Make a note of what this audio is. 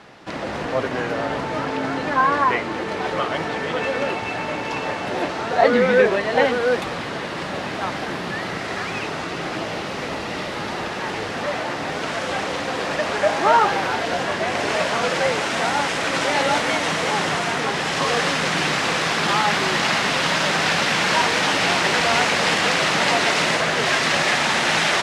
Walking from rain to consumption
Kuala Lumpur fieldrecording
Rain, Malaysia